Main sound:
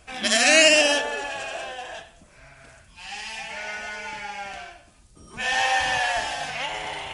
sheep or goat bleat